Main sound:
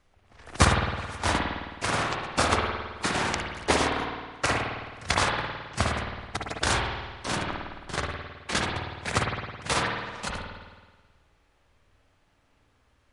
footsteps